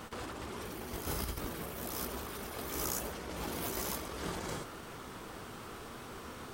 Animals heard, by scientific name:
Chorthippus albomarginatus